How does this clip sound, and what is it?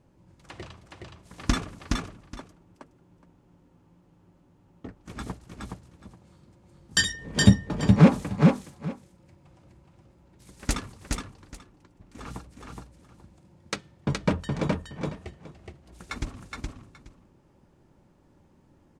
Open refrigerator fridge, rummage, bottles, food